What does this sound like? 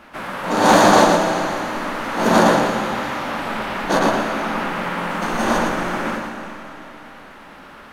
Jalousie hitting and crawling on a open window.
crawling, glass, jalousie, open, window